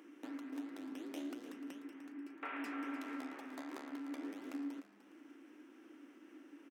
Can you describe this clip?
a dark sound with a quote of a new beginning